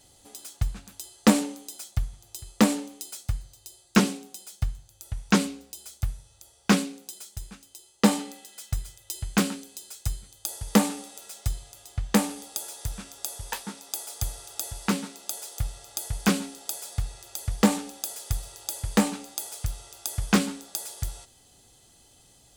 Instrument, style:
drum kit, rock